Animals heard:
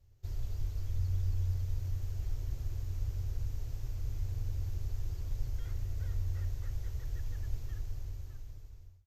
Erckel's Francolin, Hawaii Amakihi